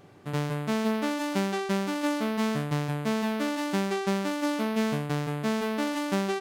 OB-8 arpeggio sample #1. It is 3:54 minutes long. There are 12 variations throughout the sample. Recording path: Oberheim OB-8 to a Mackie 1604 to a TASCAM DA-30 MkII. Outboard gear: Lexicon LXP-1. The sample starts with a base version (no effects). Variations are mostly patch changes on the LXP-1. A few variations are changes in the arpeggio itself. Originally recorded in 1996. My plan was to create a large sample library based entirely on the OB-8. Audio editing software was expensive and (really) not very good. At that time the project was abandoned. I still may clean up these samples a create a true loop enabled library (REX, ACID, etc.). I am uploading four out of the eleven original OB-8 samples.
arpeggio, ob-8, oberheim, synthesizer